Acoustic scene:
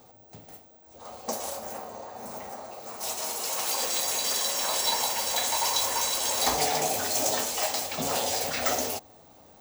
kitchen